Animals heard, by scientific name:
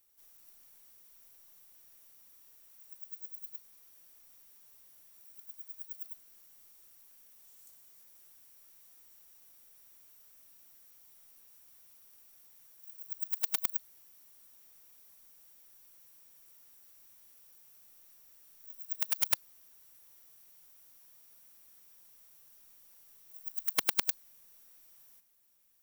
Parnassiana coracis